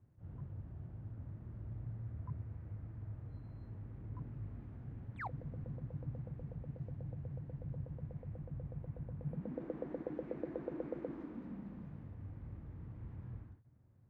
Crosswalk "go" sound
Dublin 2018